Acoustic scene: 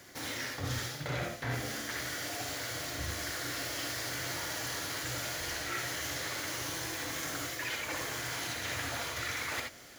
kitchen